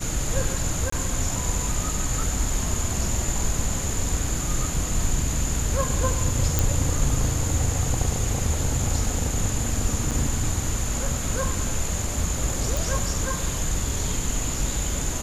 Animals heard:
Rufous-capped Warbler